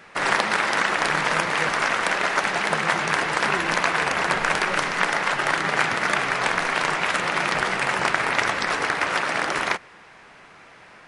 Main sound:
clapping